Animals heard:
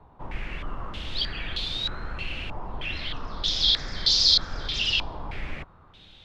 Eastern Wood pewee, Ovenbird, Red-eyed Vireo